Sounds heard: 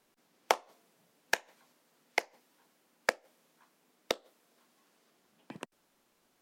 clapping, hands